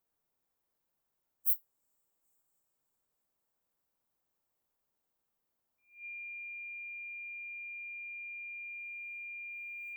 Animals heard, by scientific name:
Steropleurus andalusius